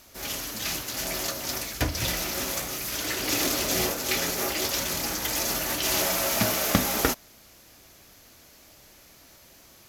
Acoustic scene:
kitchen